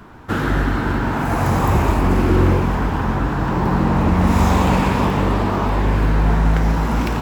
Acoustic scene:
street